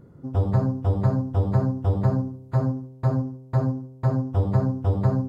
A simple sound with a funny sneaky mood
Sneak, sountrack, bass